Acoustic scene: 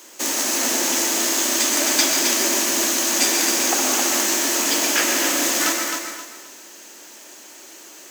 restaurant